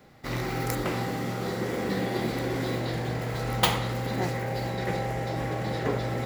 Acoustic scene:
cafe